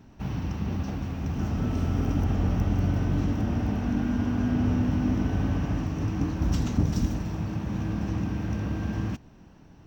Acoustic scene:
bus